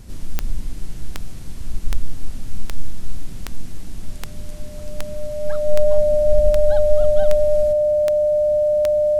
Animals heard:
Hawaiian Petrel